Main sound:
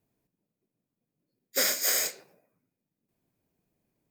sniff